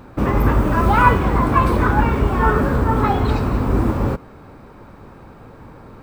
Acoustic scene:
park